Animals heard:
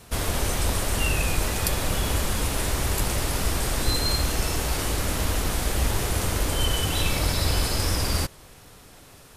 Hermit Thrush, Orange-crowned Warbler